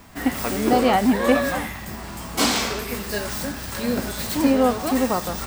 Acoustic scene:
restaurant